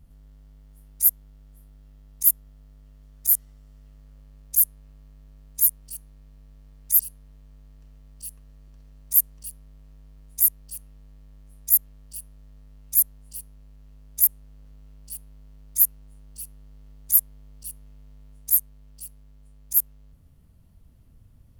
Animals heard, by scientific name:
Eupholidoptera uvarovi